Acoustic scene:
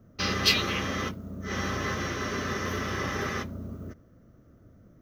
car